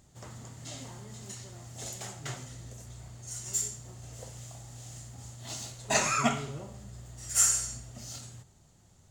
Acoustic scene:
restaurant